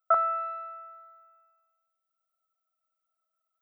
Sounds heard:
piano, keyboard (musical), musical instrument, music